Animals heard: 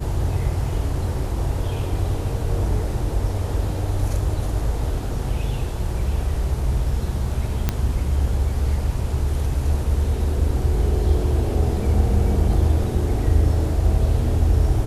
Red-eyed Vireo